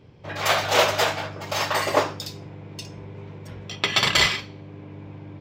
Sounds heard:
cutlery dishes, microwave